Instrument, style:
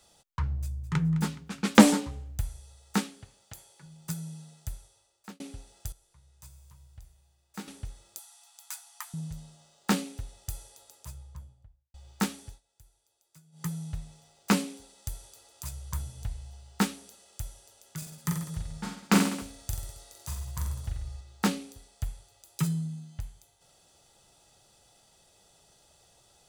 drum kit, soul